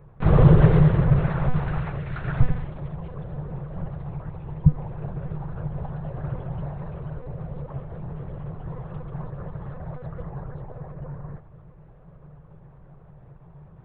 Water Falling Splash